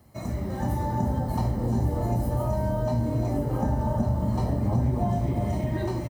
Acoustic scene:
cafe